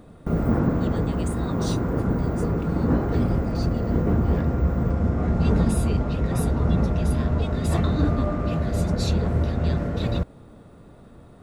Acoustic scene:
subway